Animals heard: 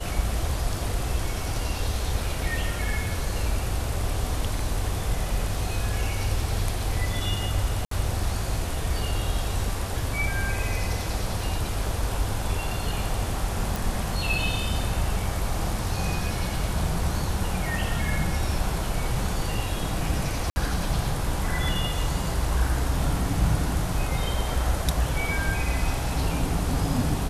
Wood Thrush